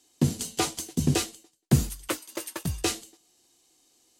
Old skool jungle break.